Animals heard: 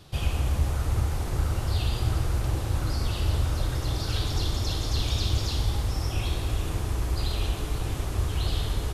Ovenbird, Red-eyed Vireo